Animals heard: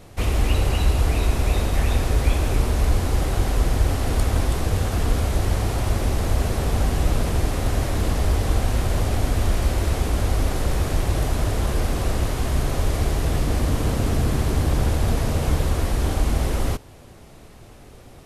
Great Crested Flycatcher